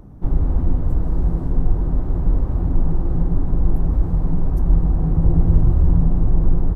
Driving at a speed of 80 kmph in a Citroën Berlingo Multispace 1.4i with a recording Edirol R-09 on the seat next to me, the driver.
engine, field-recording, street-noise, traffic